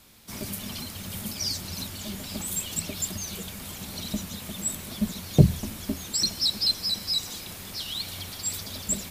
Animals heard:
Meyer's Parrot